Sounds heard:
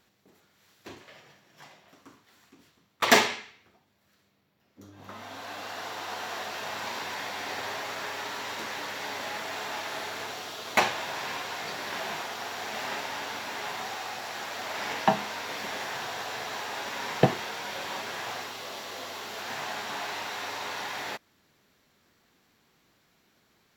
door open close, footsteps, vacuum cleaner